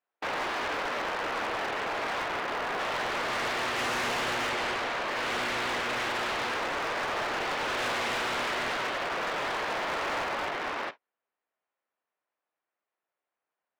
Radio Noise 1
Some various interference and things I received with a shortwave radio.
Noise, Radio-Static, Static, Radio, Interference